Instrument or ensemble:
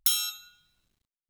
triangles